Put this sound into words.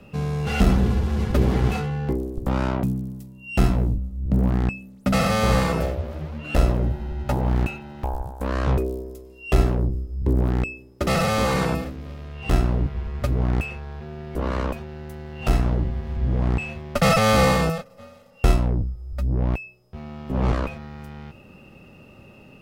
Patch on my Doepfer A-100 modular synthesizer.
Cut and normalized using ocenaudio.
It's always nice to hear what projects you use these sounds for.
You can also check out my pond5 profile. Perhaps you find something you like there.